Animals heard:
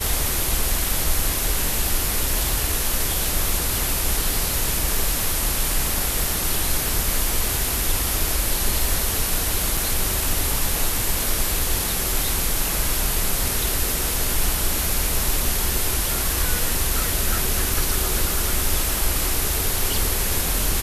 Erckel's Francolin